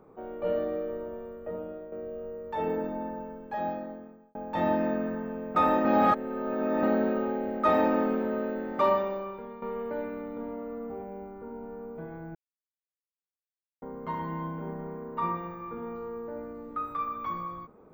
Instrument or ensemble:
solo piano